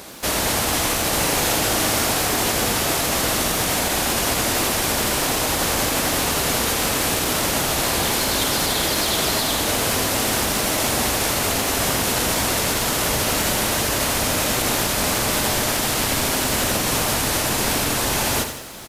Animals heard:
Ovenbird